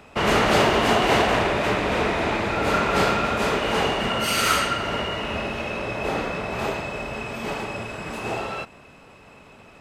Leaving apartment + Bushwick Street + Subway
thisis the first half of my journey to work, including the sound of me leaving my apartment, walking to the subway, and waiting for the train.
apartment, brooklyn, bushwick, door, keys, lock, l-train, stairs, street, subway